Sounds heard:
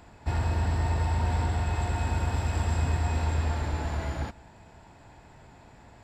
train, rail transport, vehicle